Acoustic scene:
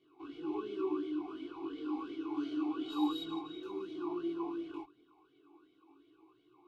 subway station